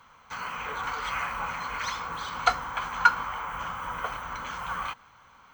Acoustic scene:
park